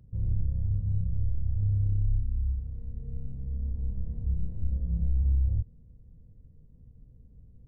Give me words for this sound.
Fx_Soundscapes from manipulating samples(recording with my Zoom H2)
bass, fx